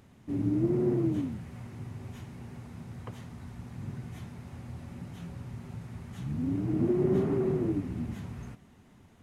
Wind in doorway
I used my ipad (gen 6) to record these eerie sounds at the front doorway. You may hear a clock in the background. Enjoy!
Wind, Weather, Windy